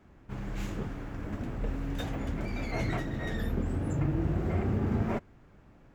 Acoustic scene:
bus